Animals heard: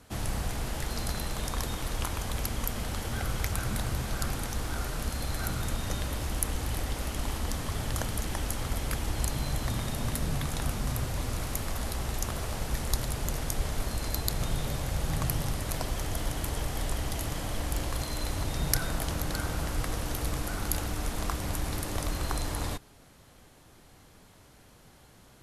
American Crow, Black-capped Chickadee